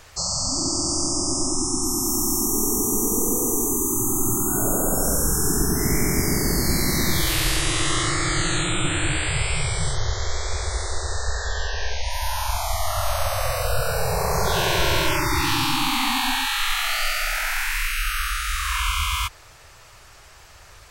Warp Speed
noise, black-hole, scifi, space-ship, star-wars, space-travel, space, warp-drive